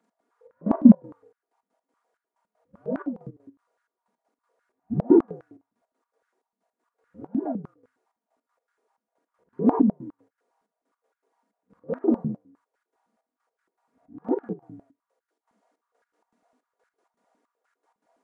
Warm analog swipes
Synth-generated warm tones that sound like swipes.